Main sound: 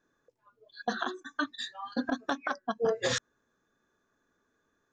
laughter